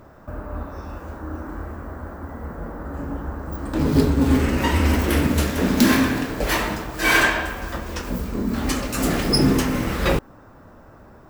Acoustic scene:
elevator